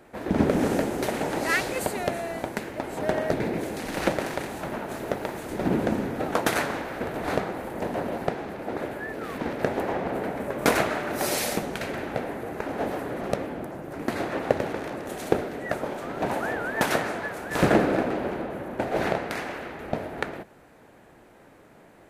Happy New Year!
Midnight recording from the streets of Neukölln, Berlin, on New Years Day 2009. In Germany, this is the one day of the year when members of the general public are allowed to set off fireworks. Echoes of bombs and fusillades ring out across the city, while clouds of smoke tumble menacingly through the streets. Close by, a peaceful child sets off sparklers, and is astonished by the display. In the morning, the streets are littered with their remnants -- charred bits of paper, streaks of red ash.
Recorded with an Edirol R-09.
From a contemporaneous news report:
"Clashes in three German cities marred New Year celebrations, with police facing their toughest challenge from a crowd of mostly young revellers in the capital Berlin in the small hours of yesterday.
One small breakaway group from that crowd, which numbered 1,000 at the peak, tried to fire a skyrocket inside a police station and invade it, police spokesman Frank Millert said.